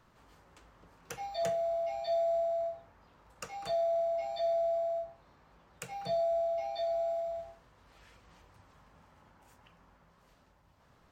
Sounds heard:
bell ringing